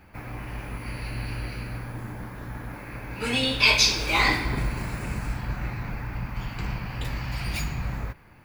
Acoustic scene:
elevator